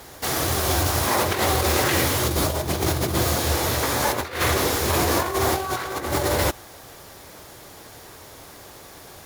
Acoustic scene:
restroom